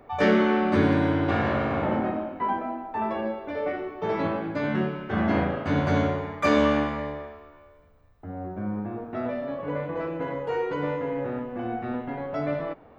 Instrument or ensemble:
solo piano